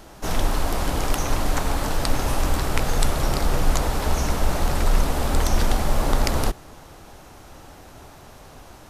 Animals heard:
Red Squirrel